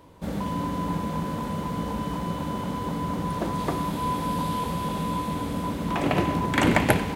Subway arriving and leaving at Station (Hamburg)
This recording was done at "U-Bahn Buckhorn" in Hamburg at night by Axel S. and me with a Zoom H2n.